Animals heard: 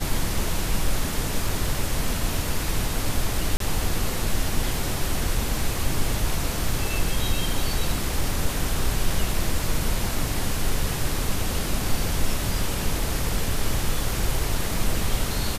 Black-throated Blue Warbler, Hermit Thrush